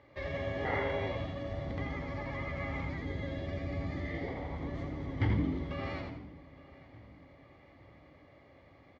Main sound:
mosquito